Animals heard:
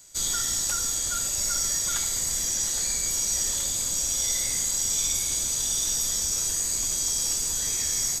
Black-billed Thrush, Ferruginous Pygmy-Owl, Hauxwell's Thrush